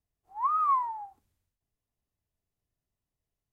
Awe Whistle, A (H4n)
Raw audio of an awe whistle - the sort of whistle you would make if you saw something incredible that takes your breath away. Recorded simultaneously with the Zoom H1, Zoom H4n Pro and Zoom H6 (Mid-Side Capsule) to compare the quality.
An example of how you might credit is by putting this in the description/credits:
The sound was recorded using a "H4n Pro Zoom recorder" on 17th November 2017.
whistling, whistle, wow